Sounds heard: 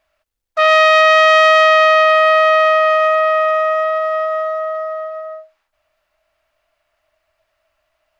trumpet, brass instrument, musical instrument, music